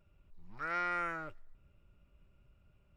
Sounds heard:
livestock and farm animals and working animals, animal